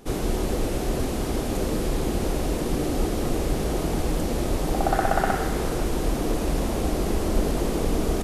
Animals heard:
unidentified bird